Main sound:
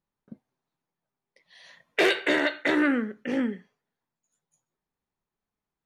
throat clearing